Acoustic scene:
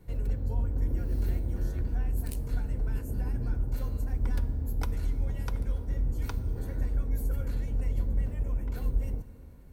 car